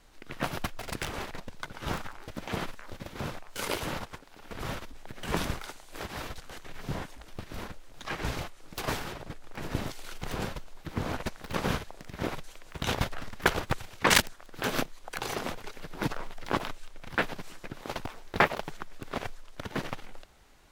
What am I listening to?
snowshoe steps 01
Walking around on various snowy surfaces in a pair of snowshoes. Some snow is soft, some crunchy, some icy. Recorded with an AT4021 mic into a modified Marantz PMD661.
winter, foley, nature, crunch, outside, snowshoes, ice, snow, footsteps, field-recording